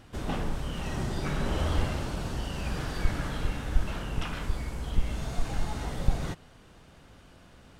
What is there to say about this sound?
This is the sound of a small construction site for a new small apartment.
microphone: Superlux ECM-999
audio interface: Native Instruments Audio Kontrol 1